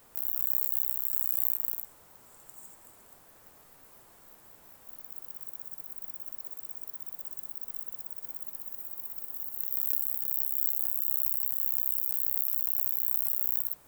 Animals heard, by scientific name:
Stenobothrus rubicundulus